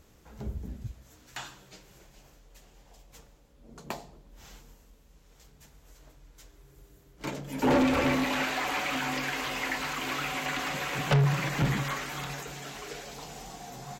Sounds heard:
door open close, light switch, toilet flushing